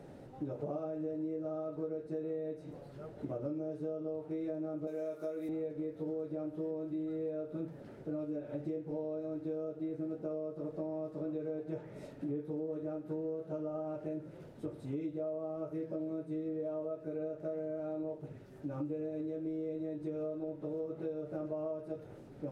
Buddhist chants in Labrang Monastery, Gansu, China
Buddhist chants in Labrang Monastery (Xiahé, Gansu, China)
Recorded in August 2018.